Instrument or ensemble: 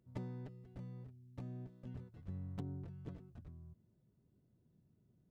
acoustic guitar